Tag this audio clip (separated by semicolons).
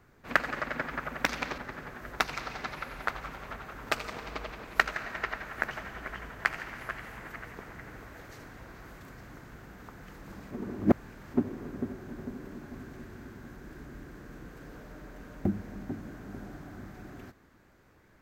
Echo; field-recording; Ploce; Croatia